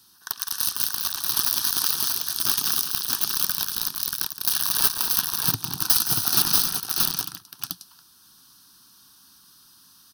Open plastic packaging
Opening a plastic packaging. Recorded with Shure SM7B
open, packaging, plastic